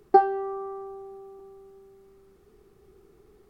Soft plucking of the G string on a banjolele.